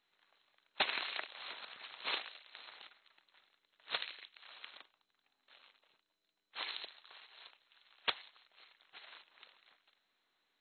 Punching a face
This sound was recorded exactly the same as my previous punching sound. I put a a full lettuce into a plastic bag and punched it repeatedly. Then I added a low pass EQ in order to create the sound of punching a body, so that you don't hear the scratchy tone of the plastic.
human-Body, a, punch-Face, punch, Punching